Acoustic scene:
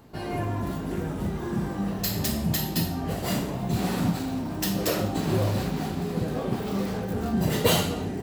cafe